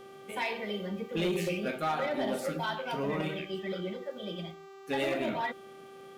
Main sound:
throat clearing